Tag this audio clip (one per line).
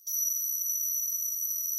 Multisample
Synth
Combfilter
Strings